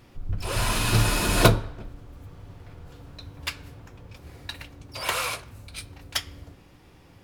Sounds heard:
tools